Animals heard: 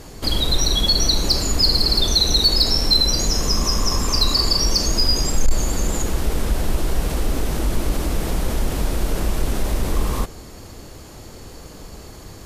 Black-throated Green Warbler, Hairy Woodpecker, Hermit Thrush, Winter Wren